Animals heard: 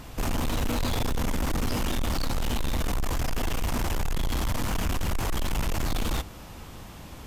Blue-headed Vireo, Red-eyed Vireo